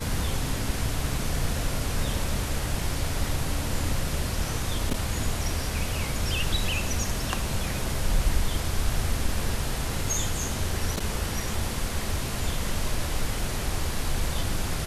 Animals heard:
Buff-throated Saltator